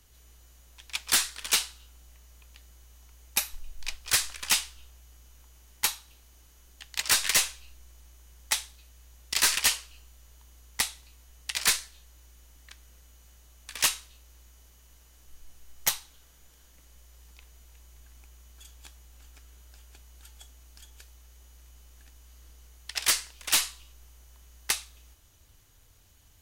Mossberg 500 Shotgun handling
A Mossberg 500 shotgun being handled. I used a small desktop mic (not sure of the brand name, but it was pretty cheap), recording directly into my computer. Recorded in a small room. Cocking, dry-firing, etc. included on the recording. To load it, I used hulls (shells that had already been fired), that had had the ends cut off (to fit in the gun).